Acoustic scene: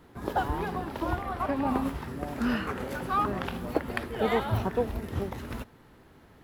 park